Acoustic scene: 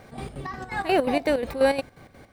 park